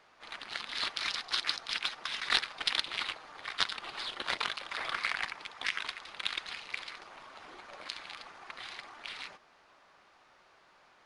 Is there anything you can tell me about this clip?
Papel de Porro
Field recording of rolling paper noise
field, noises, paper, recordings, rolling